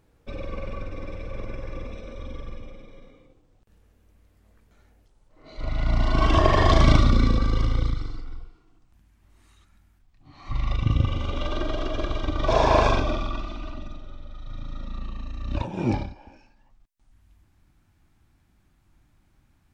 Four monster growls. Made with Audacity and my own voice, lowered two octaves, slowed 50%.